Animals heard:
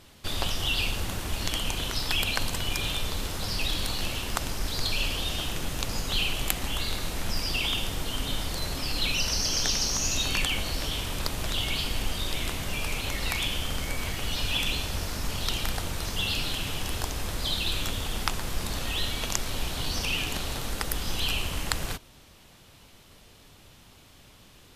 Black-throated Blue Warbler, Red-eyed Vireo, Wood Thrush